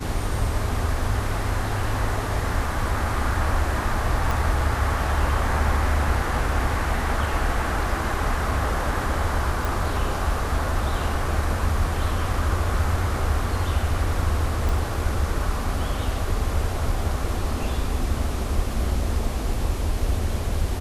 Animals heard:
Red-eyed Vireo